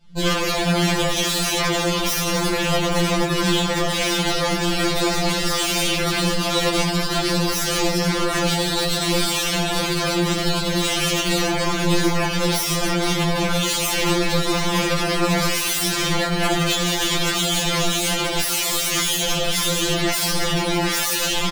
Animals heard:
American Crow, Blue Jay, Downy Woodpecker, Red-eyed Vireo, Winter Wren